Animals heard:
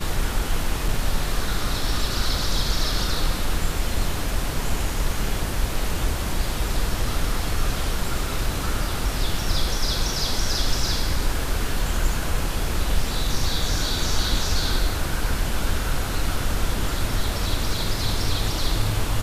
American Crow, Ovenbird